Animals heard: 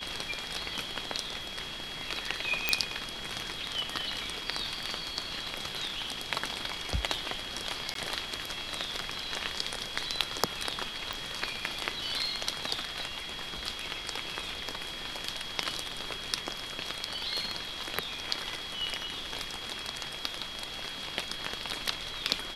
Apapane, Iiwi